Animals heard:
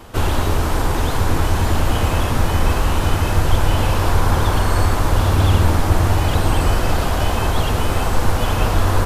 Red-breasted Nuthatch, Red-eyed Vireo